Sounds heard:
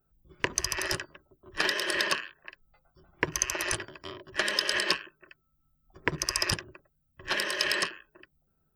telephone, alarm